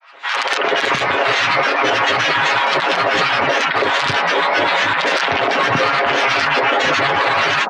inspire 01Feb2008-07:00:01
offers a public continuous source of audible signal in VLF band direct of our ionosphere.
In this pack I have extracted a selection of fragments of a minute of duration recorded at 7:01 AM (Local Time) every day during approximately a month.
If it interests to you listen more of this material you can connect here to stream: